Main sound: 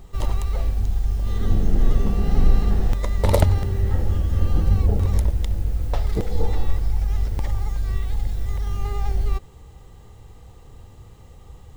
mosquito